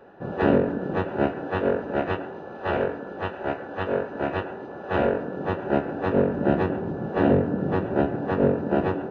treadmill cut
Funny little phaseshifting loop generated from electronic artifacts
phaseshift, experimental, artefacts, repeating